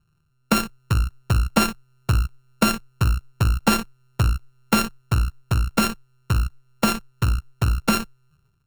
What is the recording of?
114-hippedihop-beat
hip hop drumloop 114bpm